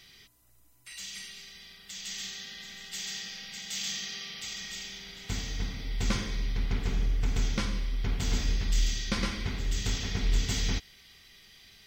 warmup Mixdown
no real pattern just warmup a little on percussion style setup
drums, perc, percussive, groovy, percussion